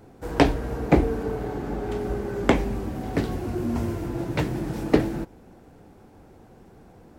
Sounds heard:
footsteps